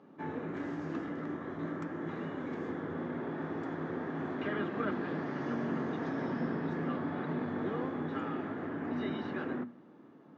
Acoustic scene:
car